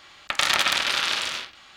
A dice roll from a series of dice rolls of several plastic RPG dice on a hard wooden table. This one features a whole hand full of dice. Recorded with a Sony PCM M-10. I used it for a mobile app.
recording, effect, dice, roll